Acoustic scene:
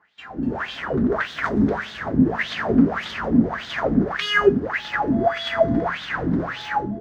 bus